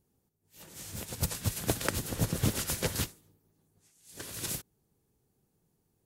clothing movement
The movement of clothing (jeans)
Recorded with Sony HDR PJ260V then edited with Audacity
cloth, fabric, clothes, moving, army, rustle, pants, jeans, shirt, clothing, rustling, running, movement